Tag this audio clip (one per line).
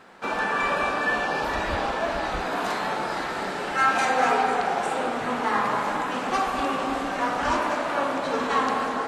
ambient
hanoi
field-recording
airport
vietnam